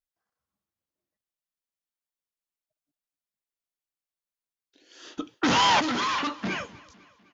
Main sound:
cough